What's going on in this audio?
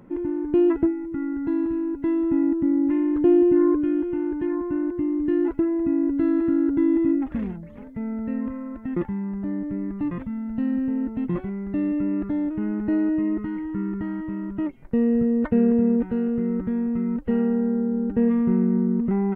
Some melodies being played on acoustic guitar, and recorded by non professional microphone in room
Please check up my commercial portfolio.
Your visits and listens will cheer me up!
Thank you.